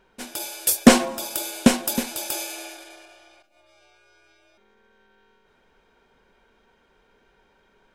jazz beat using an SPD-20